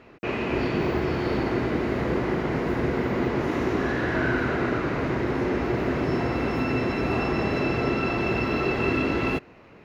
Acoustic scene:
subway station